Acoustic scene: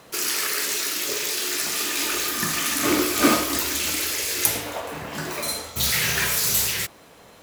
restroom